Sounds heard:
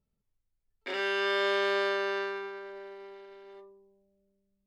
bowed string instrument, musical instrument, music